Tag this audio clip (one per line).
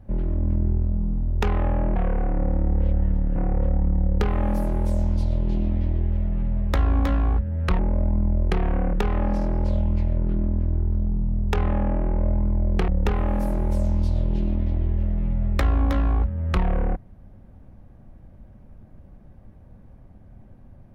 bass
chords
electro
loop
synth